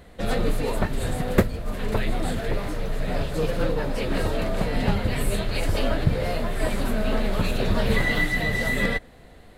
London Underground: Circle line ambience
Sound of the Circle Line on the London Underground 'Tube' system. Recorded with binaural microphones on the train.
metro, england, train, station, subway, binaural, departing, field-recording, rail, transport, underground, london, railway-station, platform, arrival, railway, trains, london-underground, headphones, departure, tube, announcement